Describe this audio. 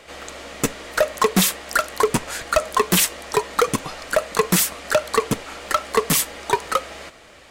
hollow clop beatbox
similar to block click sound
clop, dare-19